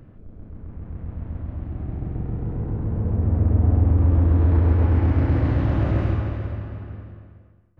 This sample is part of the "SteamPipe Multisample 1 Mechanical" sample
pack. It is a multisample to import into your favourite samples. The
sample is a sound that in the lower frequencies could be coming from
some kind of a machine. In the higher frequencies, the sound deviates
more and more from the industrial character and becomes thinner. In the
sample pack there are 16 samples evenly spread across 5 octaves (C1
till C6). The note in the sample name (C, E or G#) does not indicate
the pitch of the sound but the key on my keyboard. The sound was
created with the SteamPipe V3 ensemble from the user library of Reaktor. After that normalising and fades were applied within Cubase SX & Wavelab.